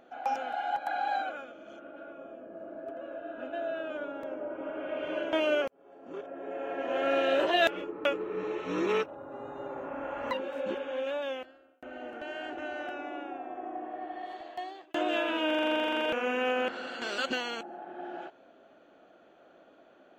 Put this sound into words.
glitched crying
creepy, crying, glitched